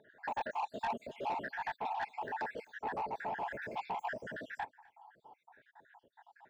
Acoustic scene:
cafe